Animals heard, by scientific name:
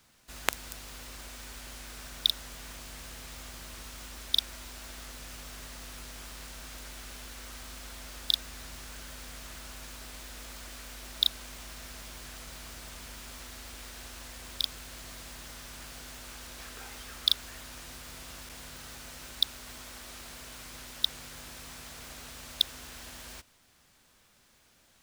Eugryllodes pipiens